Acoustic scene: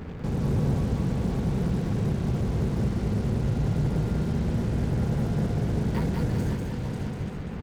subway